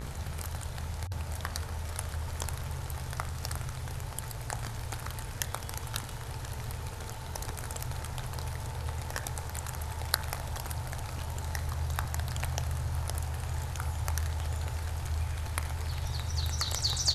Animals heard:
Ovenbird